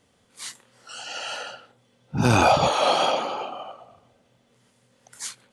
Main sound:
sigh